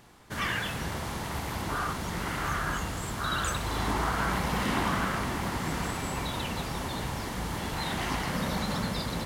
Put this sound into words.
Ambi - Scottish Coast
Ambience
Scottish Coastline
Featuring Scotland's iconic crow population, finches, sparrows, oyster catchers, and the relaxing sound of the tide.
ambient, field-recording, water, sea, nature, coastal, birds, scottish, oyster-catcher, crow, ambience, atmosphere, coast, relaxing, tide, ocean, caw, seashore, coastline, shore, crows, beach, waves, calm, wave, scotland, bird